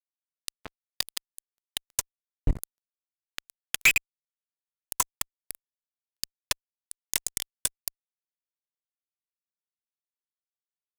Me crushing a soda can with a seat clamp.